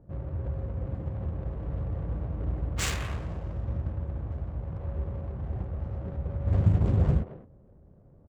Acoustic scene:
bus